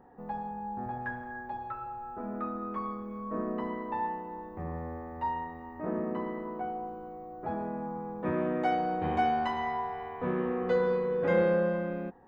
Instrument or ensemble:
solo piano